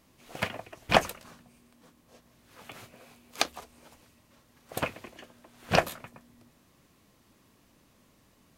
Sitting in computer chair-GAIN 02-01
Sitting in a computer chair